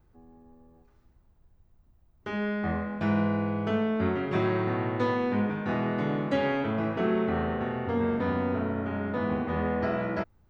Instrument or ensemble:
solo piano